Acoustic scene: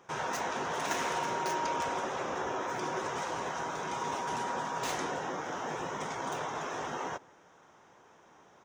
subway station